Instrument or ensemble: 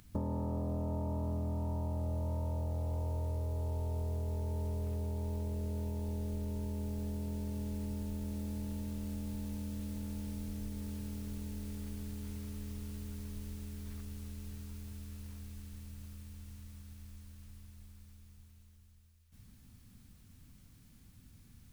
grand piano